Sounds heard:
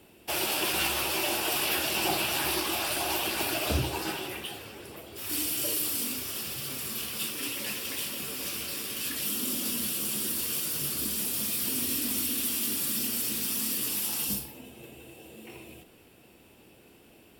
running water, toilet flushing